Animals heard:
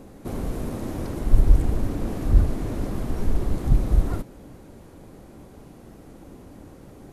Canada Goose